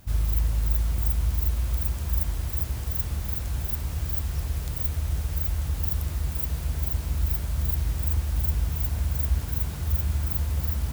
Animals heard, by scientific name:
Platycleis albopunctata